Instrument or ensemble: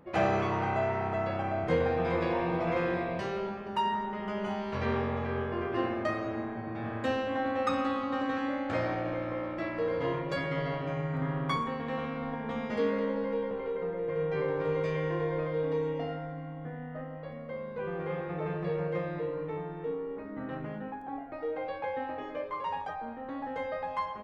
solo piano